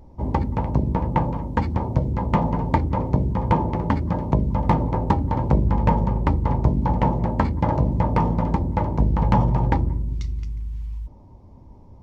beat variations, three drums, own designs
prototypes, experimental, music, drum